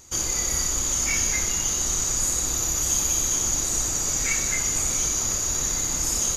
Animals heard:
Hauxwell's Thrush, unidentified bird